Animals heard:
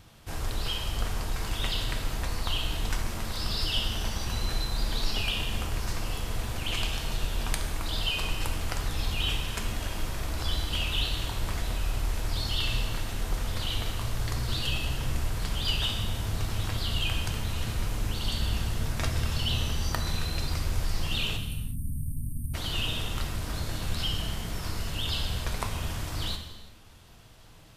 Black-throated Green Warbler, Red-eyed Vireo